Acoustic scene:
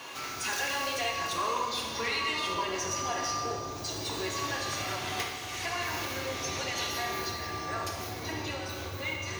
car